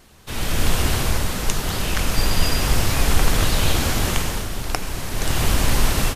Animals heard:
Black-throated Green Warbler, Red-eyed Vireo